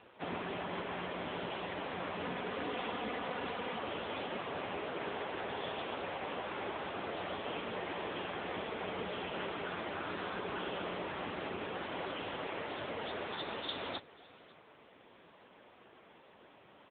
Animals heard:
Black-throated Green Warbler, Hermit Thrush, Ovenbird, Red-eyed Vireo